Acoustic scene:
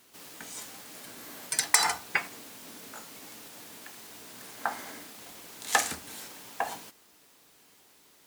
kitchen